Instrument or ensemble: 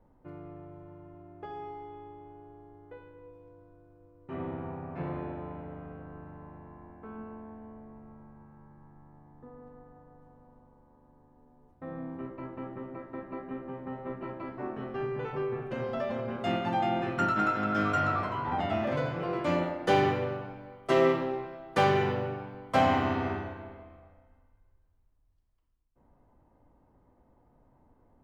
solo piano